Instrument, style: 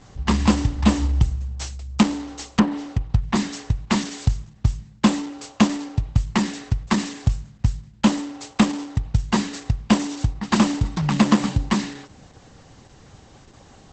drum kit, funk